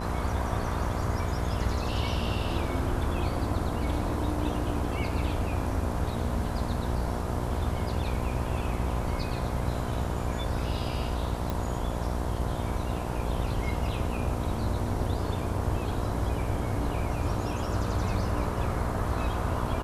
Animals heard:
American Robin, Red-winged Blackbird